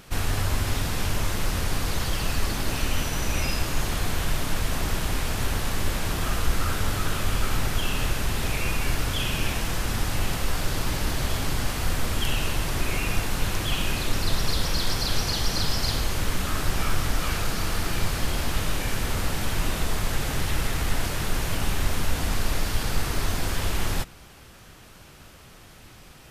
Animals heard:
American Crow, American Robin, Black-throated Green Warbler, Ovenbird